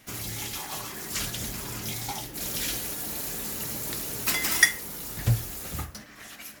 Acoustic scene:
kitchen